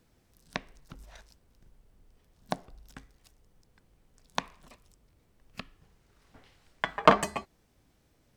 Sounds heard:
domestic sounds and home sounds